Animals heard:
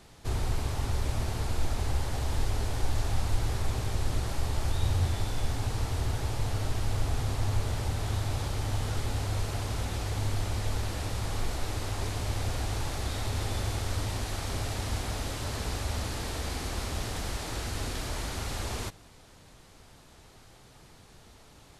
Eastern Wood-Pewee